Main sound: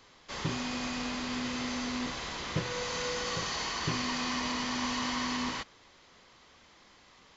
slide rail